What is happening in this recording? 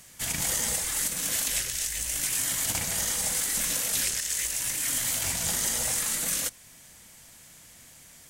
slot cars02
The sound of a small electric toy car being "driven" around a small oval of plastic track. There are two places where the two parallel slots cross each other, accounting for some of the regular "click-clack" noise.
This particular car completes 9 laps before "crashing". It sounds heavier and "looser" than the car in sample 01.
Recorded using an M-Audio Micro-Track with the stock "T" stereo mic held about 6" above the center of the oval.
1960s, ho, electric, scale, toy, slot-car